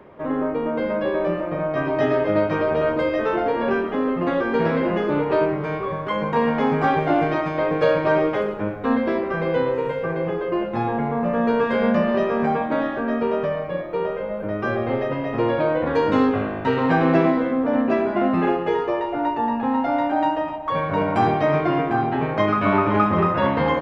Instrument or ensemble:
solo piano